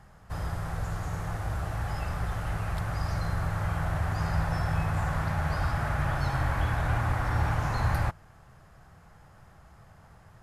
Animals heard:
Tufted Titmouse, unidentified bird